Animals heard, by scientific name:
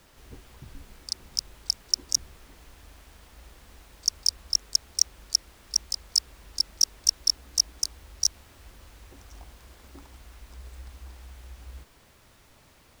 Gryllodes sigillatus